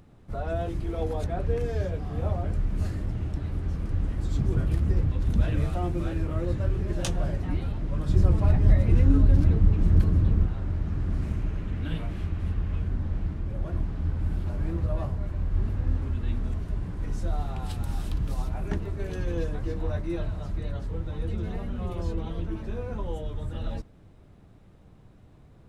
The sound of a cable car journey. This was a cable car in a tourist destination in Tenerife, so there is some background chatter in various languages.
hill, field-recording, background, cable-car